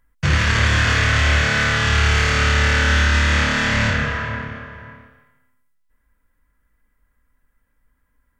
Capital Class Signature Detected (Reverb)
Here's another horn I made. It was stupid simple to make, however I liked the sound of it so I thought I'd upload it. I was inspired the capital ship horns in Elite:Dangerous that sound off whenever they drop in or out of hyperspace. This one is with reverberation.